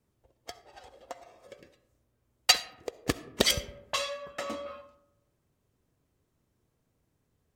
tin can top falling on ground